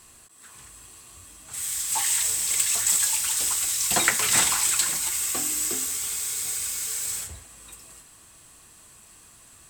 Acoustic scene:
kitchen